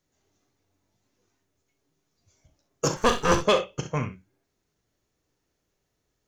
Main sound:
cough